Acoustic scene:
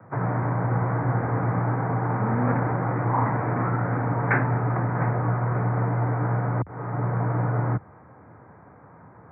elevator